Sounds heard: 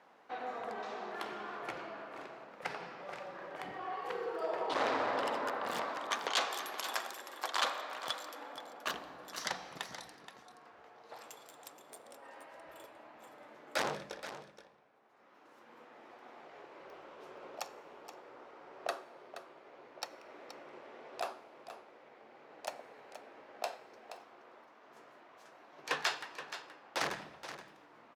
door open close, footsteps, keychain, light switch